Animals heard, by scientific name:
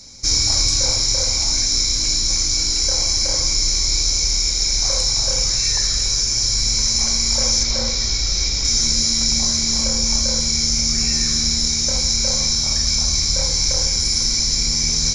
Boana lundii